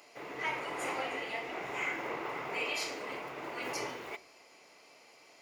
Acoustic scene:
subway